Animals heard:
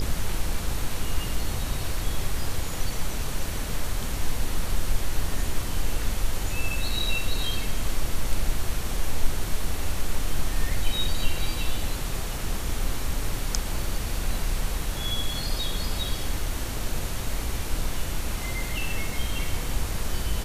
Hermit Thrush